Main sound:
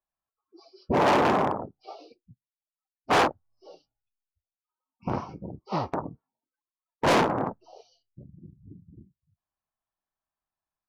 sniff